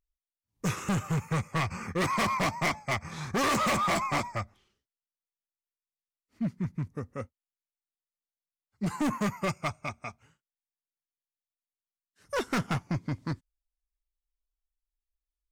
My stab at a maniacal bad guy laugh.
Rode NTG-3 inside of a fort made of bass traps.